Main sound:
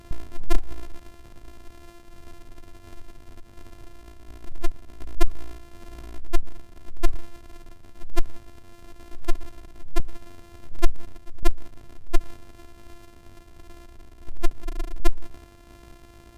mosquito